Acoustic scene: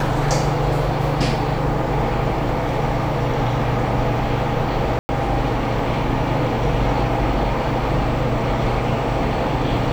elevator